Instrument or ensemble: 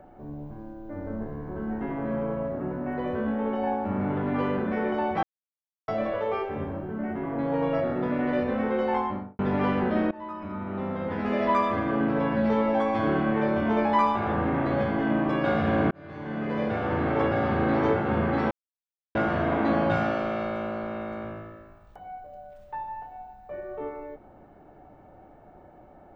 solo piano